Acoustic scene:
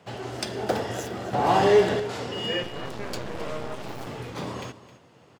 restaurant